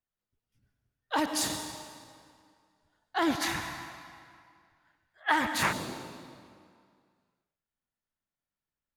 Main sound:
sneeze